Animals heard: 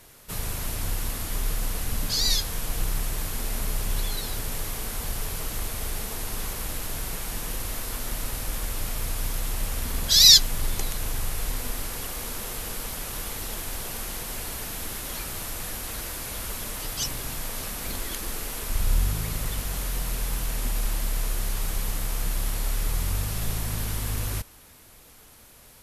Hawaii Amakihi